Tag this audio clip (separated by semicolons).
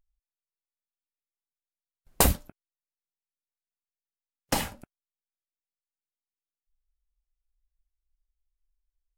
bathroom; CZ; Czech; Panska; spit